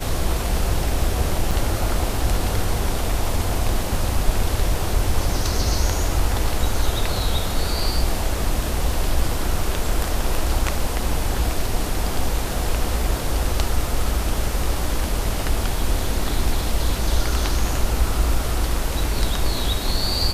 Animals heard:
Black-throated Blue Warbler, Ovenbird